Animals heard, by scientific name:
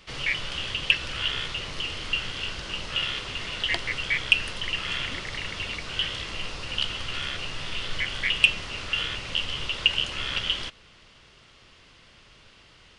Boana bischoffi, Leptodactylus latrans, Scinax perereca, Sphaenorhynchus surdus